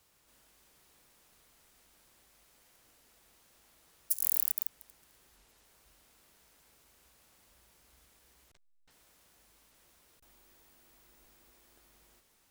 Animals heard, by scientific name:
Omocestus petraeus